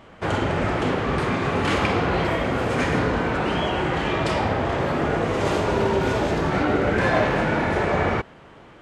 Amusement arcade-01
Recorded this on my ipod touch 3G with Blue Mikey microphone using a FiRe app. I recorded it on Brighton Pier in the amusement arcade.
It's always interesting to find out.
Amusement, arcade, machines, slot